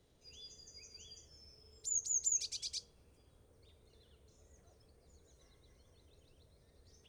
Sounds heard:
bird vocalization and bird call and bird song, bird, wild animals, animal